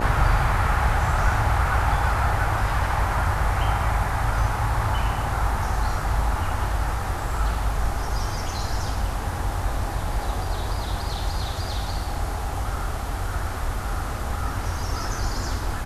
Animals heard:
American Crow, Chestnut-sided Warbler, Common Yellowthroat, Gray Catbird